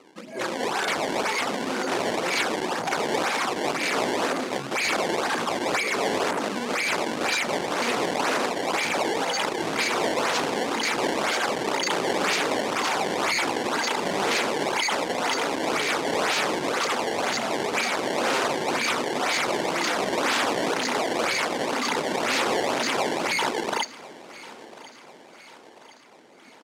Sounds of Space Invaders arcade game.
UPD: changed the name, it was previously called Galaxian by a mistake
game, sound-sound, buttons, arcade, joystick